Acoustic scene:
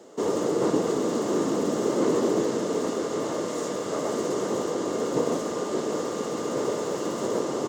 subway